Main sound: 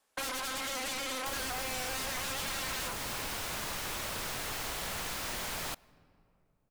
insect buzz